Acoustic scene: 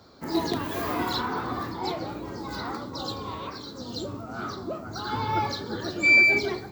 residential area